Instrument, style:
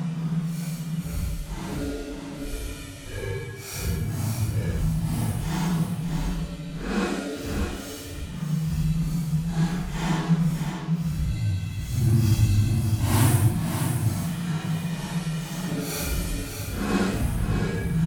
drum kit, latin